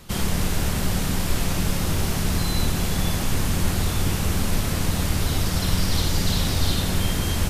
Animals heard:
Black-capped Chickadee, Northern Parula, Ovenbird